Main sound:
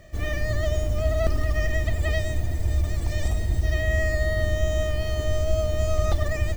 mosquito